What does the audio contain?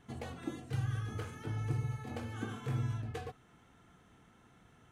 Settouna Show 2
2014/11/25 - Cairo, Egypt
Music show at the Egyptian Center for Art and Culture : Makan.
Saudian music.
ORTF Couple with windscreen